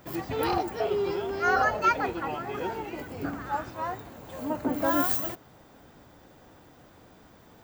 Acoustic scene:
residential area